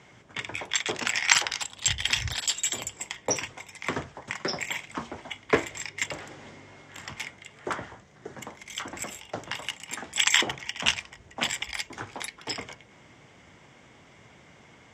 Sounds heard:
footsteps, keychain